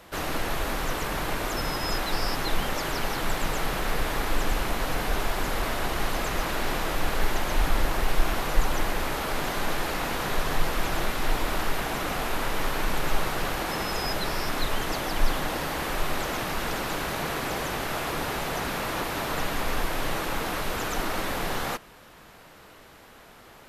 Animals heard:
American Pipit, White-crowned Sparrow